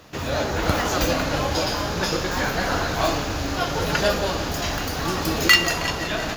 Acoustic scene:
crowded indoor